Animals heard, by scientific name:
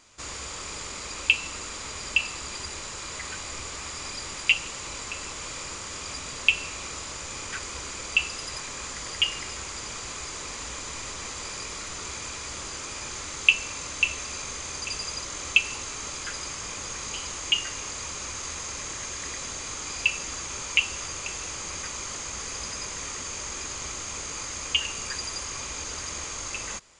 Boana bischoffi, Sphaenorhynchus surdus